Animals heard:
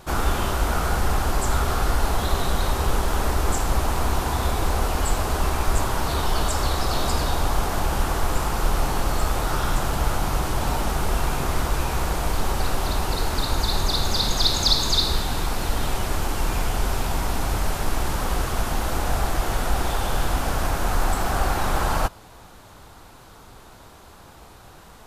American Crow, Ovenbird, Red-eyed Vireo